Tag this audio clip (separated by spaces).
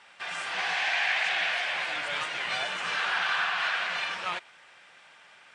chant crowd OHIO